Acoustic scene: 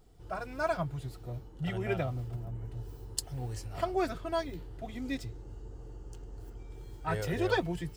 car